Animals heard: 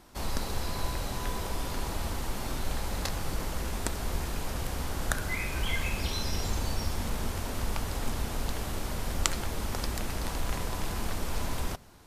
Brown Creeper, Swainson's Thrush, Winter Wren